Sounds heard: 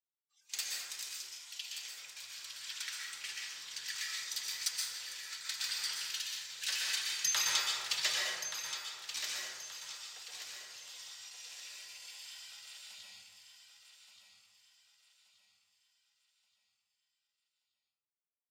cutlery dishes, running water